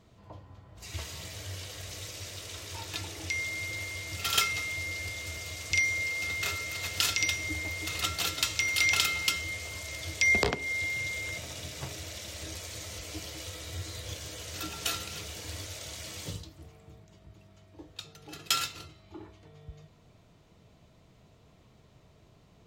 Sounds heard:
cutlery dishes, microwave, phone ringing, running water